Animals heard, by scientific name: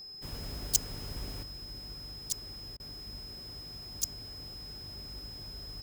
Eupholidoptera schmidti